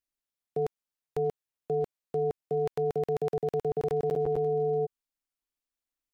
A beeping noise, with long pauses in between beeps at first, then shorter and shorter until a continuous beep... could be used like a timebomb i guess
time, beeping, timebomb, bomb, beep, beeps